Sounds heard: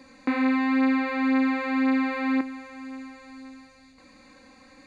keyboard (musical), musical instrument, music